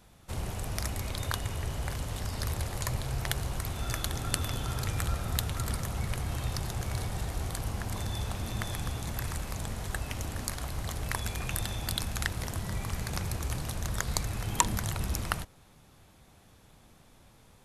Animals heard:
American Crow, Blue Jay